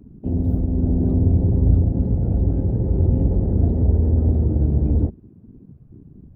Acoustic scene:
car